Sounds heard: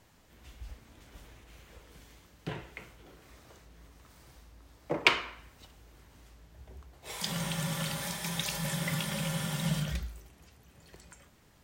footsteps, running water, wardrobe drawer open close